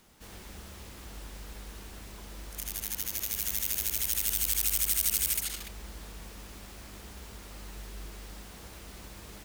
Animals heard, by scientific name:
Stenobothrus stigmaticus